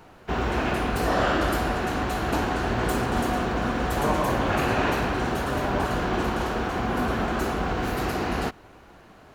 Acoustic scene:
subway station